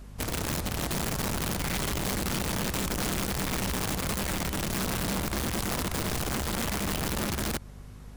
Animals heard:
unidentified bird